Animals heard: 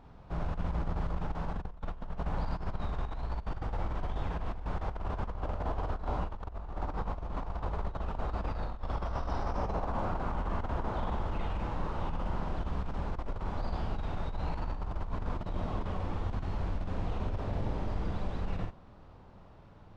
Black-throated Blue Warbler, Blue-headed Vireo, Chestnut-sided Warbler, Eastern Wood pewee, Scarlet Tanager, Veery